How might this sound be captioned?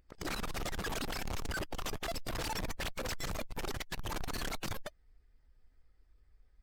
Scrambled eEgss
experimental, circuit-bent, bending, rythmic-distortion, just-plain-mental, coleco, murderbreak, core, glitch